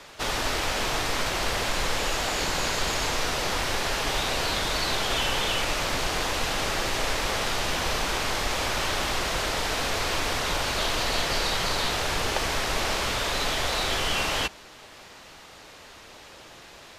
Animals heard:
Black-and-white Warbler, Ovenbird, Veery